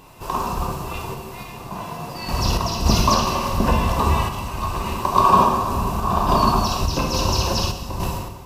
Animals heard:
Cinnamon Bracken-Warbler, Silvery-cheeked Hornbill